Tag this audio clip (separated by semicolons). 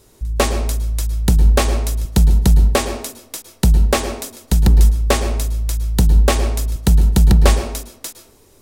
102; bass; beat; bpm; break; breakbeat; club; dance; drum; hard; hip; hit; hop; old; punch; sample; sequence; skool; thump